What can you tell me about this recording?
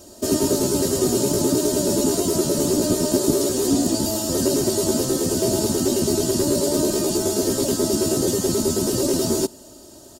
its a sound of my cell phone batery explosion. remix by me with audacity
audacity, batery, loop